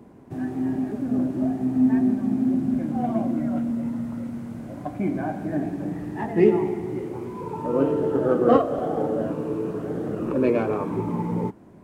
This is an alternate recording I took on 04/26/2014, on microcassette, of an art installation in Madison, WI titled "Asylum," created by Marina Kelly and Megan Katz. This was taken at the same time as the cassette recording I uploaded previously; if asked by Kelly or Katz I will respectfully take both down.
"Asylum" was a temporary art installation located in the Tenney Park passageway under East Johnson Street. From what I saw when I was there, it was just a speaker or two playing some ambient sounds. These sounds could have been generated based on environmental input, but due to lack of evidence I can't conclusively say that was indeed the case.
I was in a bad mood on this recording so apologies for the negativity/language.